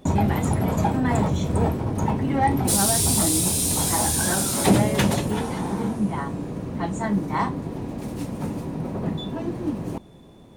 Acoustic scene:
bus